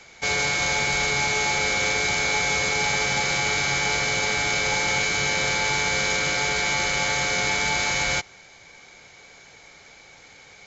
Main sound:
pump